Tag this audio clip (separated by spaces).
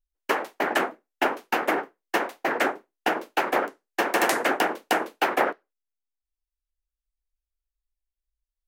Bitcrush Bitcrushed Clap Distort Distorted Distortion Drum Drum-Bus Drum-Loop Drums Hat Hi High Loop mud Noise Rough Snare Split Stereo Thick Tom Vocode Vocoded Vocoder Washboard Wet Wide